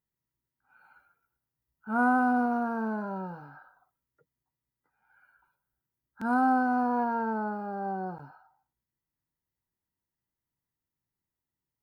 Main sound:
sigh